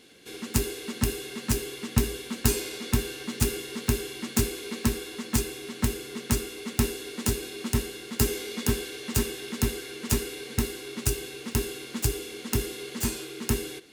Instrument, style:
drum kit, rock